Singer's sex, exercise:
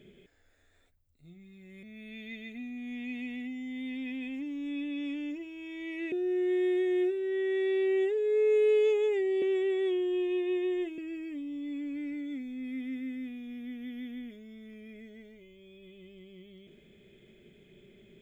male, scales